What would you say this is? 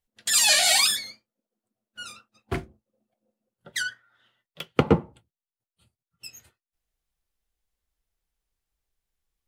Cottage Wooden Doors - Assorted Squeaks and Creaks
Recorded in a vacation cottage with a Zoom h4 in Okanagan, BC, Canada.
cabin, closing, clunk, creak, door, rattle, squeak, squeaky, squeek, wooden